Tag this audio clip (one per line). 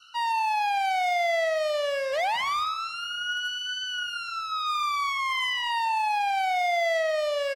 Fire-Engine
siren
fire-siren
Fire-truck